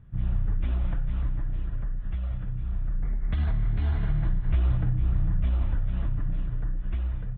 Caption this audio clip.
Bass line 1
Hello friends!
Electronic motives for your music, game or cinematic production ;)
Absolutely free, just download and use it!
Best wishes and good luck!
bass-line, drums, electronic, low-bass, rhytmic, sub-bass, techno, trance